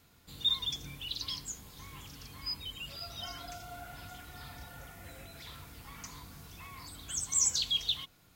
amb - outdoor rooster birds
ambiance, ambience, ambient, background-sound, birds, farm, field-recording, forest, galiza, nature, rooster, soundscape